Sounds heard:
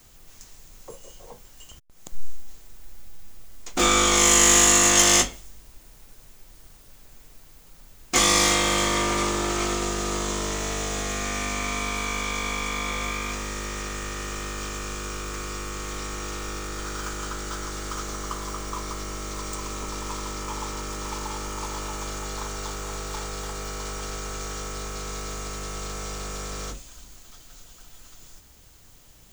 coffee machine, cutlery dishes